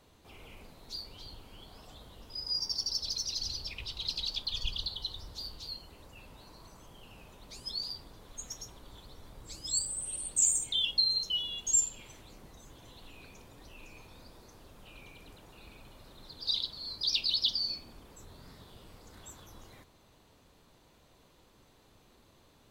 Robin, song thrush and chaffinch in background
Various birds singing and calling along a tree lined road using a Zoom H2n on the Black Isle, Highlands, Scotland